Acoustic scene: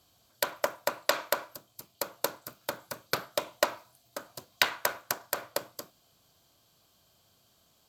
kitchen